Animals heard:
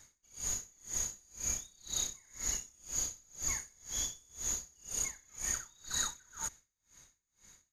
Barred Forest-Falcon, Piratic Flycatcher, Thrush-like Wren